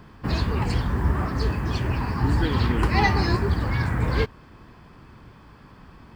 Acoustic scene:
park